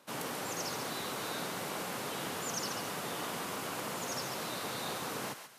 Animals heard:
Mountain Chickadee, Mountain Quail